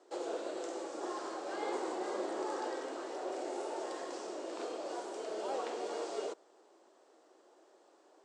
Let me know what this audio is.
Field recording from Oslo Central Train station 22nd June 2008. Using Zoom H4 recorder with medium gain. Trying to get recordings of Norwegian speech.